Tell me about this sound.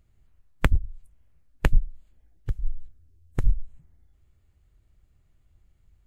Golpe Palo y Mano
Sonido de un palo contra una mano
Golpe, palo, pelea